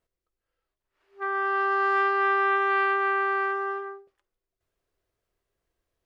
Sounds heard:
trumpet, brass instrument, musical instrument, music